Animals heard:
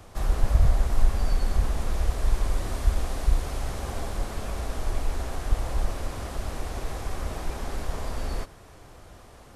Red-winged Blackbird